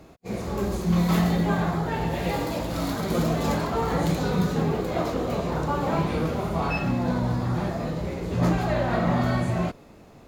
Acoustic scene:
restaurant